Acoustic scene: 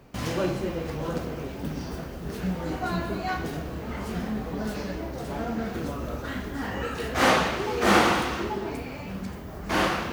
crowded indoor